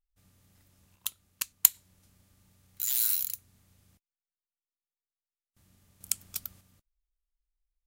Long title... Masternate08 asked about how to make the sound of a revolver spinning - well, I suggested a rachet wrench. Fine... but I had to try it myself - I must admit that I don't own a gun (even though I live in Texas)... I can only imagine what it sounds like to load a revolver. A low rumble was added from a clap of thunder as well as a low tone. The sound at the end is a nearly empty bottle of Malibu Rum. Recorded with ECM-99 to Extigy Sound Card.